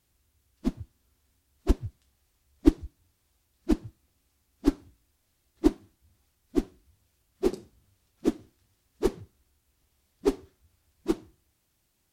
Centimeter diameter wooden dowel whistle through air.